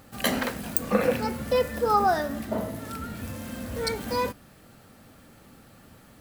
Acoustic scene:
restaurant